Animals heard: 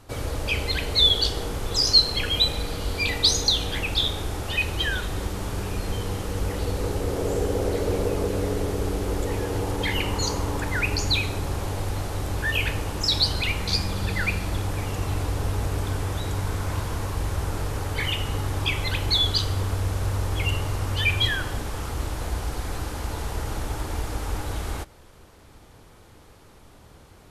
Gray Catbird